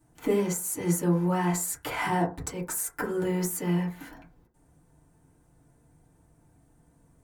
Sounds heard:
female speech and woman speaking, speech, human voice